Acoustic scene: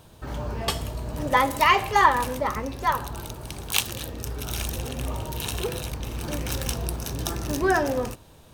restaurant